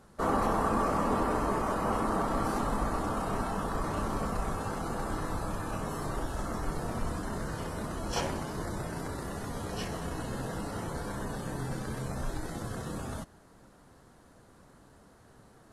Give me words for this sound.
This was recorded from a window of my house around midnight (2008-06-08). You can hear a dog barking in the neighbourhood, the cars passing by and the trains departing from the station that is not too far. I was lucky to record two trains in a row, since at that hour they are not very frequent. This was recorded from a 2nd floor (or 3rd floor). The sound was leveled to match the level of the other sample (not normalized) and the noise cleaned (as always). However I let some residual noise to create some illusion of presence.